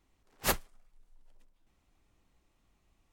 A tissue being quickly pulled from a full box of tissues
scrunched, crumpled, paper